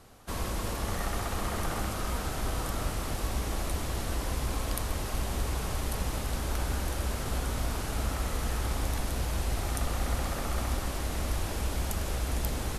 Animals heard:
Canada Goose, Downy Woodpecker